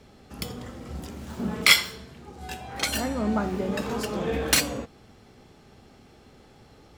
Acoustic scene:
restaurant